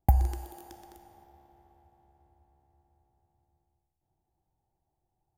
this sound remember me old japanese music :)
organic, strange, water, wood, fx